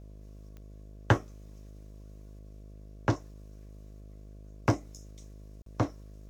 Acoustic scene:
kitchen